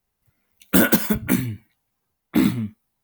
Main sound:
throat clearing